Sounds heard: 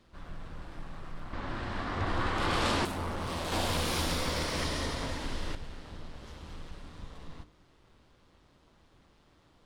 car passing by, engine, car, motor vehicle (road), vehicle